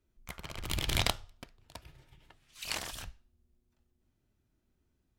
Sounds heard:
domestic sounds and home sounds